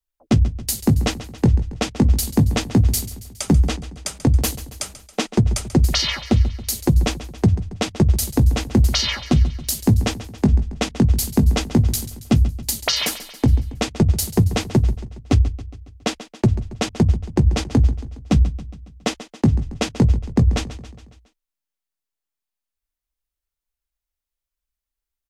Drums track of Somy